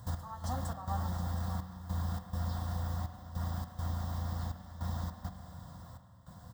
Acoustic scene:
car